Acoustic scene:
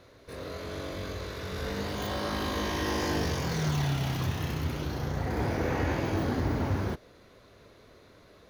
street